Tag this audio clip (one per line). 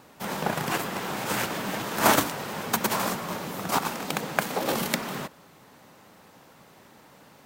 Morning
Footsteps
walking
Snow
field-recording